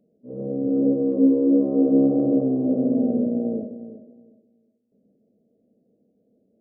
rnd moan5
Organic moan sound
Ambience, Atmosphere, Creepy, Horror, Outdoors